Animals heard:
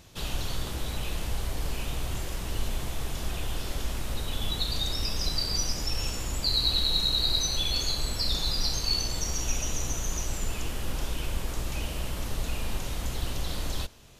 Ovenbird, Red-eyed Vireo, Winter Wren